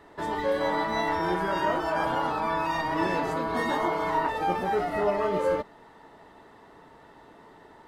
Orchestra prepare to play
Open air playing. Orchestra prepare. Vitebsk's Philarmonic
tuning, backstage, orchestra, audience